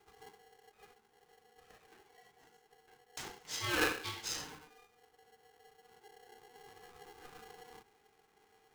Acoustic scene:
elevator